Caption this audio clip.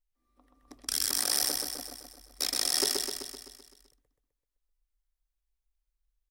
Winding Noise - Music Box
Two turns of the winding mechanism of a music box.
Box, mechanism, Music, winding